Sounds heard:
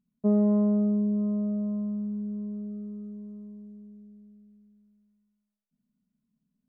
bass guitar, guitar, plucked string instrument, musical instrument, music